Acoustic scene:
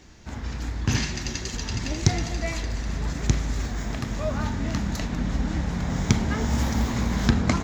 residential area